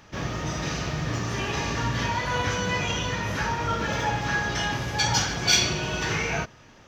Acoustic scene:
crowded indoor